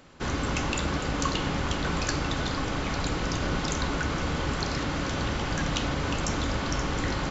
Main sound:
pump